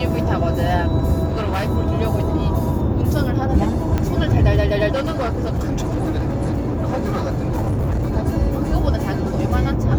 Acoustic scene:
car